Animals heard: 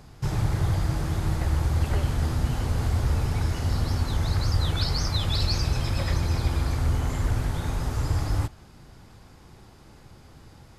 American Robin, Common Yellowthroat